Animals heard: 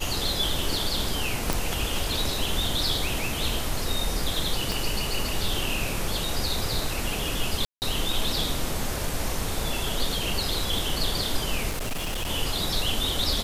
Black-throated Green Warbler, Purple Finch